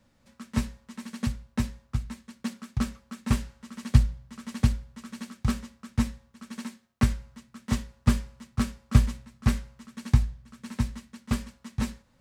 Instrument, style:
drum kit, jazz